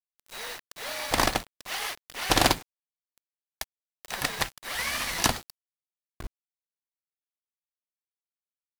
03-2 Drill with screw
Drill with screw
Czech, Panska